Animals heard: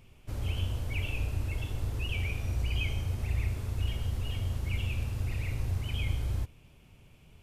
American Robin, Black-throated Green Warbler